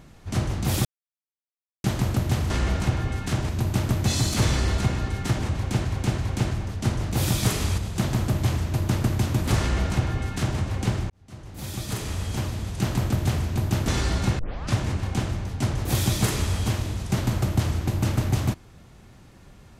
YOUR DAYS HAVE ENDED
A bell and cinematic percussion
Tools of choice, Jeager, Project sam
bell, chime, orchestral, percussion, tubular